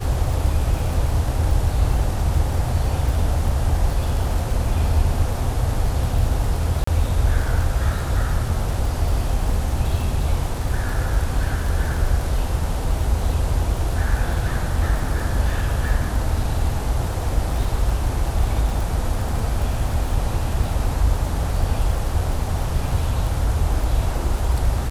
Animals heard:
American Crow